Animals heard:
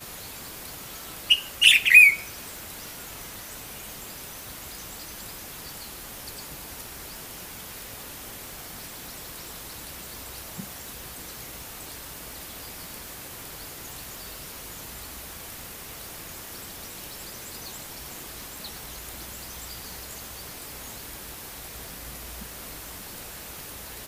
Common Bulbul